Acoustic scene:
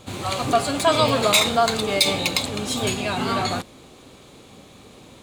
restaurant